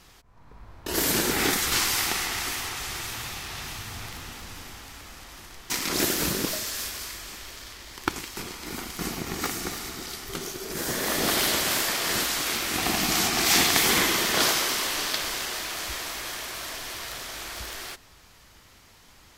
Water on Coal
Putting out the heat of the coal from a BBQ.
Recorded with Zoom H2. Edited with Audacity.
bbq, burning, coal, extinguish, firefighter, firefighting, grill, off, put-out, put-out-fire, quench, slake, steam, water